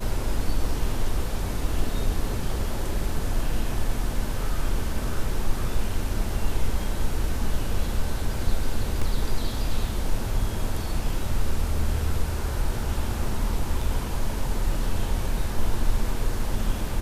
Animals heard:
Ovenbird, Red-eyed Vireo